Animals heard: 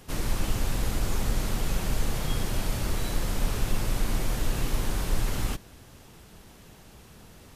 Black-and-white Warbler, Hermit Thrush, Red-eyed Vireo